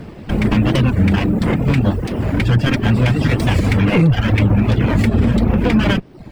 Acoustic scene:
car